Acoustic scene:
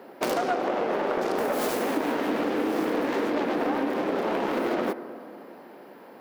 crowded indoor